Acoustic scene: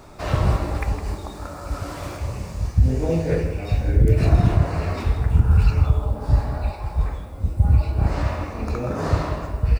elevator